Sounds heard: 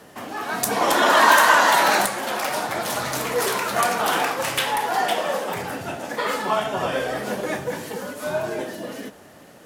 applause, crowd, human group actions